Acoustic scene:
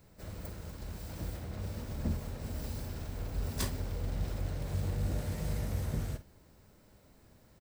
car